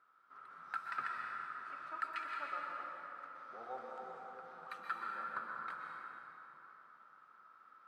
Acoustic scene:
restaurant